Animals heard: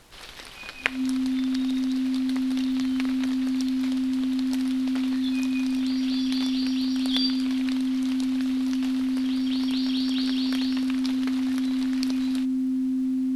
Hawaii Amakihi, Iiwi